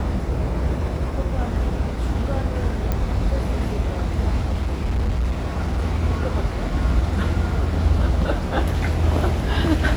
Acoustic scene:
residential area